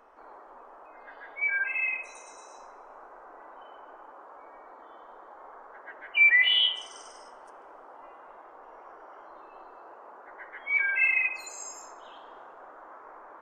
Wood thrush
fields, ambience, field, sound, recording, natural